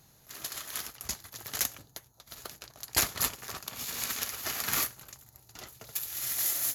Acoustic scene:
kitchen